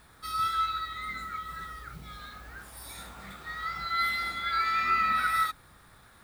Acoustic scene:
residential area